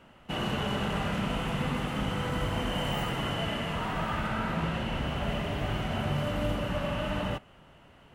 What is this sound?
Bangkok 2014 Shutdown
Recording taken on the street in Bangkok during 2014 shutdown demonstrations.
2014, Bangkok, Demonstrations, Street, Thailand